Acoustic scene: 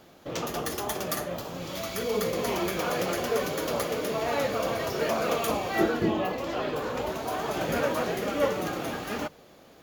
cafe